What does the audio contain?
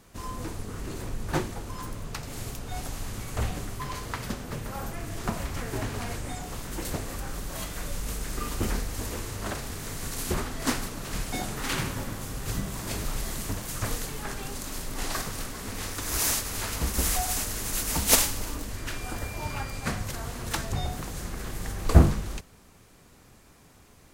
cm checkout
Binaural recording made at a South London supermarket, Autumn 2005. Home-made stealth binaural mic/headphones, Sony MZ-R37 Mini-Disc recorder.